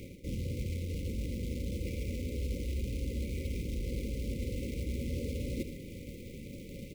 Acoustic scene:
residential area